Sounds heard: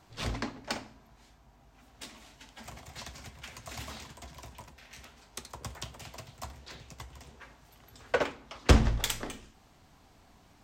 keyboard typing, window open close